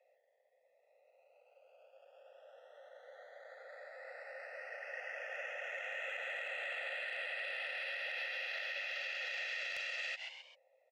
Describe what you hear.
Riser Cymbal 01
Riser made with Massive in Reaper. Eight bars long.
edm, riser, trance